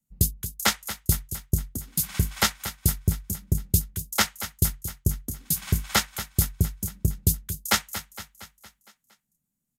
Made on FL studio 10
samples taken from "Producers Kit" downloaded separately.
Written and Produced by: Lord Mastereo
Keep it chaste!
1love_NLW